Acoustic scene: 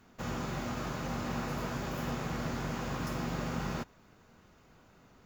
kitchen